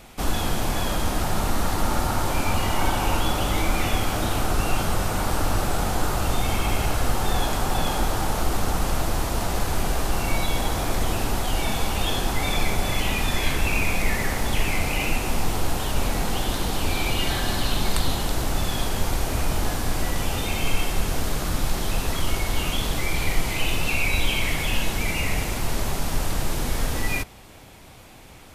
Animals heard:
Blue Jay, Ovenbird, Rose-breasted Grosbeak, Wood Thrush